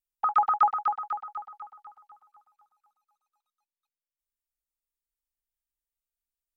Polite Warning Tone
Could be an innocent ringtone... or maybe something more sinister - an alarm or warning of some kind.
ring, spot-fx, radar-return, effect, sound-design, fx